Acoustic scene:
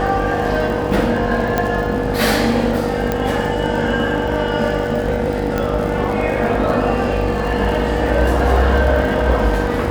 cafe